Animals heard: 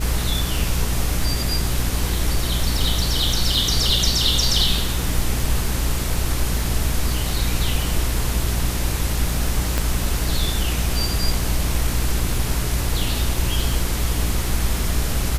Black-throated Green Warbler, Blue-headed Vireo, Ovenbird